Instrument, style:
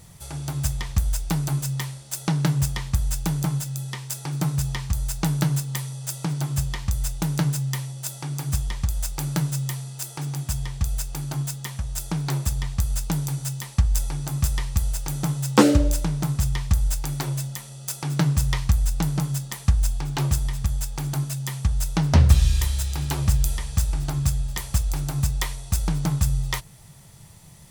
drum kit, afrocuban